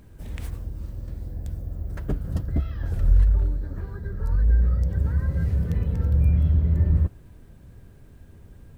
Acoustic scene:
car